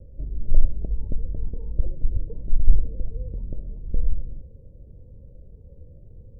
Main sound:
mosquito